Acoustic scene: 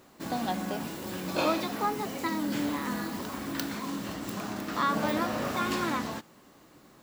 cafe